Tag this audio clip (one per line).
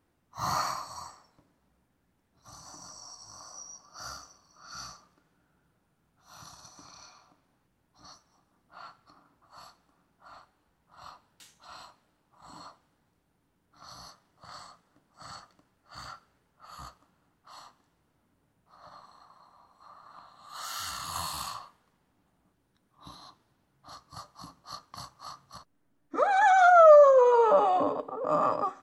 Voz
Gritos
Voice